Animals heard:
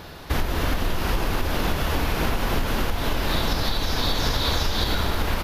Ovenbird